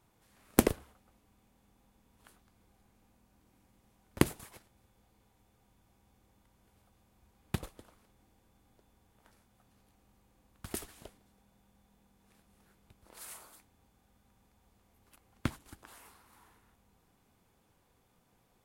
body falls
Some thumps and thuds with a little bit of slide. Boxing targets getting smacked together.
Recorded with h4n, editing with Adobe Audition CC 2014